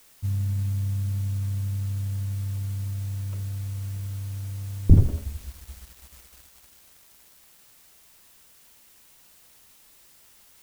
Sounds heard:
piano, keyboard (musical), musical instrument, music